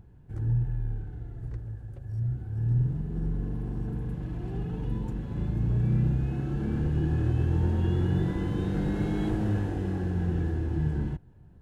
Henkilöauto, ajoa, Citroen 2 CV / A car, start, driving on asphalt, slow down, engine shut down, interior, Citroen 2 CV, a 1981 model
Citroen 2 CV, vm 1981, rättisitikka. Käynnistys ja ajoa asfaltilla n. 80 km/h, pysähdys, moottori sammuu. Sisä.
Paikka/Place: Suomi / Finland / Vihti
Aika/Date: 09.08.1995